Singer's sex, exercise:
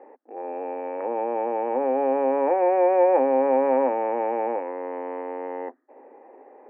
male, arpeggios